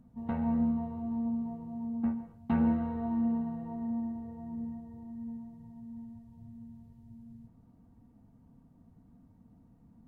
A11 Tekno Taurus E+0
A sound created on a MIDI guitar synth. The sound is created on a Roland GR-33 Sound A11 techno taurus an E+9 chord.
chord, roland, synth, 9, techno, taurus, guitar, e, gr-33